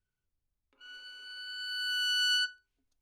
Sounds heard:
bowed string instrument, musical instrument, music